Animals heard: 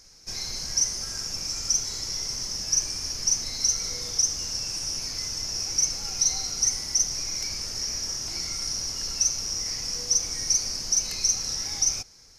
Collared Trogon, Hauxwell's Thrush, Ruddy Pigeon